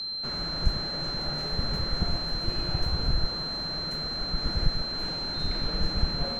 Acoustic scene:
subway station